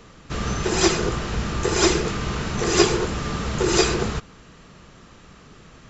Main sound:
slide rail